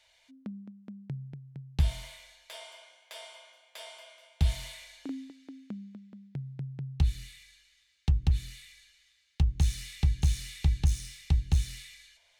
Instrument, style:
drum kit, rock